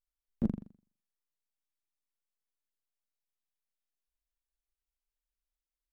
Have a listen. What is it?
Tonic Low Frequency Short Sound FX
This is a short low frequency sound effect sample. It was created using the electronic VST instrument Micro Tonic from Sonic Charge. Ideal for constructing electronic drumloops...
drum, electronic